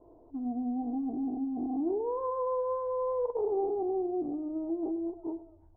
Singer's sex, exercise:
male, long tones